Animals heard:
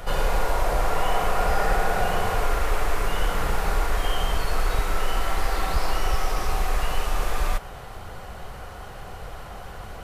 Hermit Thrush, Northern Parula